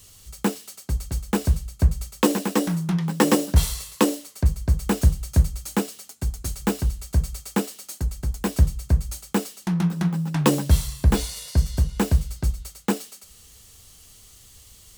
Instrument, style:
drum kit, rock